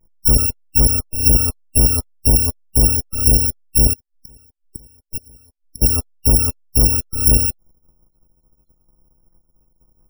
Ritmo métrica binaria de 4 pulsos y 4 compases. El sonido agudo marca la síncopa.
Síncopa --> 9
Binary metric rhythm of 4 pulses and 4 compasses. The high sound marks the syncopation.
Syncope --> 9